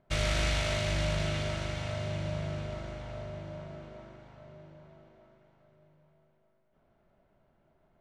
Trailer Super Hits
Huge trailer hits with long tails.